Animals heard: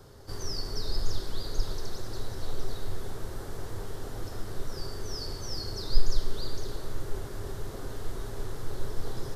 Louisiana Waterthrush, Ovenbird